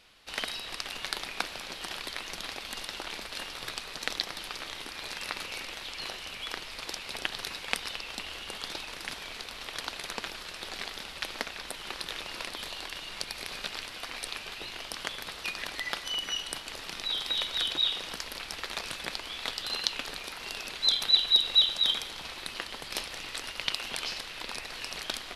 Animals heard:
Iiwi, Red-billed Leiothrix